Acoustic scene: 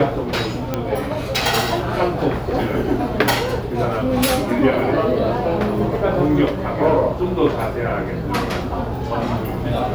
restaurant